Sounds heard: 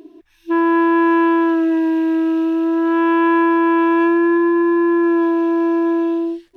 wind instrument and woodwind instrument, musical instrument, music